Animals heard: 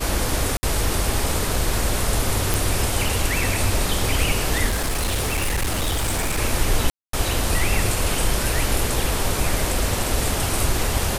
Black-headed Grosbeak